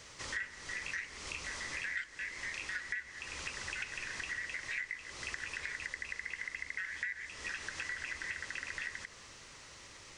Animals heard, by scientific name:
Boana bischoffi, Sphaenorhynchus surdus